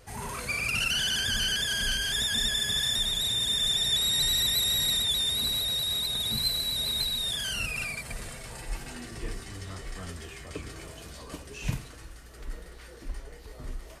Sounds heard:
hiss